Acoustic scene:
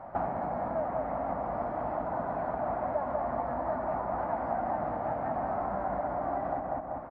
crowded indoor